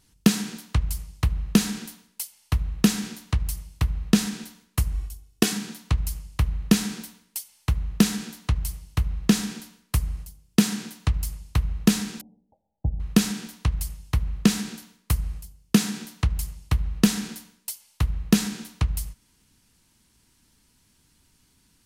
80s Drums FL Studio
Created using fl studio fpc and many dsp effects
80s, drummer, drums, groovy, percussive